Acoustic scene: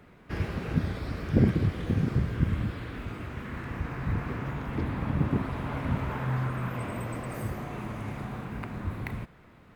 residential area